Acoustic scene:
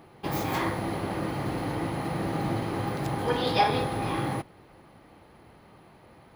elevator